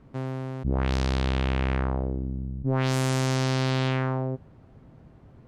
SAMPLE CHAIN for octatrack